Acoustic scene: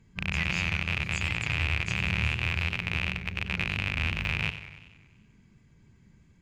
car